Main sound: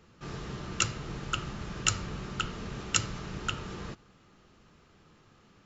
valve